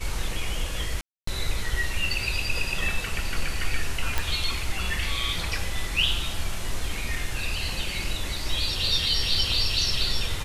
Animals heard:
Apapane, Hawaii Amakihi, Iiwi